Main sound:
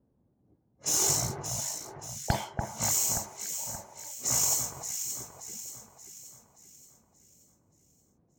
sniff